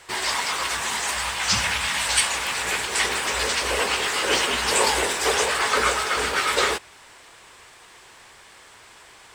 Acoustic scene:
restroom